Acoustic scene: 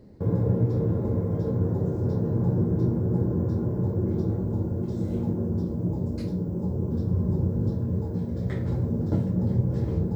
car